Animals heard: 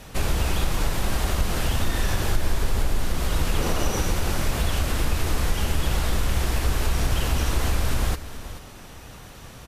Blue Jay, Red-eyed Vireo